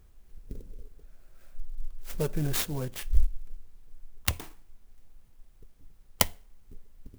flipping a switch in my room. Recorded with a condenser Mic.